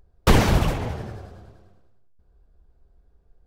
A synthesized laser shot sound to be used in sci-fi games. Useful for all kind of futuristic high tech weapons.
gaming, indiegamedev, high-tech, sci-fi